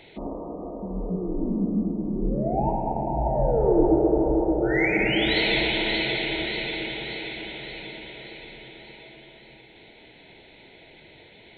Heavily processed VST synth sound using various filters, reverbs and phasers.
Whistle, Phaser, Delay, VST, Space, Reverb, Filter